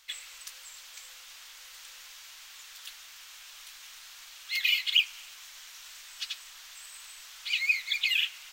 Gallant Bluebirds
Three blue birds in a small tree about 30 ft from my window this morning.
bird, birder, birding, birds, birdsong, blue, Bluebird, bluebirds, field-recording, forest, morning, nature